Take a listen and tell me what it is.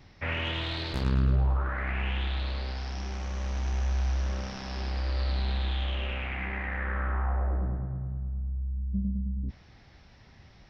An assortment of strange loopable elements for making weird music. This is a synth phrase, forget which one, I plan on using it for a horror theme, maybe next halloween.
horror, phrase, synth, element